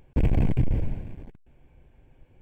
Originally some brown noise through a short envelope and filter and a bit reduction module. Sort of a cross between a kick drum and an digital explosion.